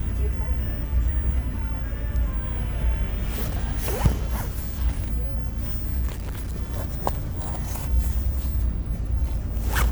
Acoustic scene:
bus